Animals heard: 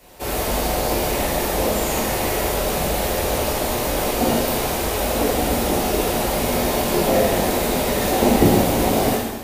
African Emerald Cuckoo